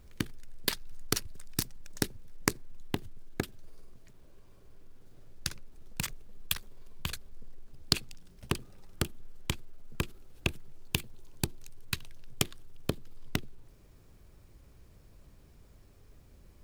forest stick sticks wood stone hit carpenter woodcutter axe handmade manual work craft crafting handcraft handcrafting 3
work, carpenter, handmade, axe, wood, stone, craft, handcrafting, sticks, stick, forest, crafting, handcraft, woodcutter, manual, hit